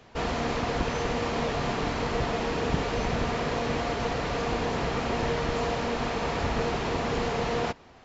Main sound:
fan